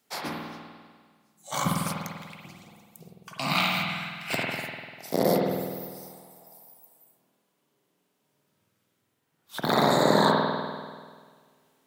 Boston Terrier, snarls, snorts, breathing
Boston terrier, breathing sounds and snorts